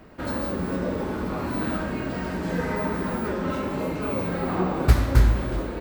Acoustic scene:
cafe